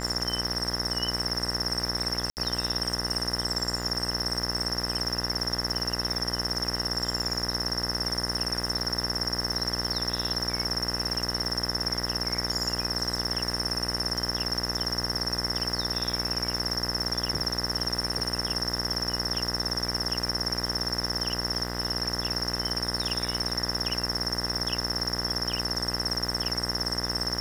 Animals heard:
Parrot-billed Sparrow